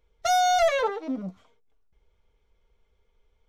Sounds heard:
wind instrument and woodwind instrument, musical instrument, music